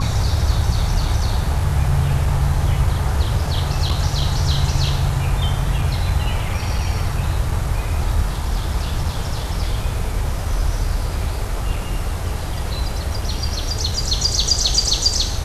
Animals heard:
Eastern Towhee, Gray Catbird, Ovenbird